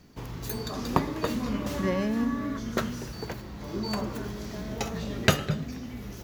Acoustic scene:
crowded indoor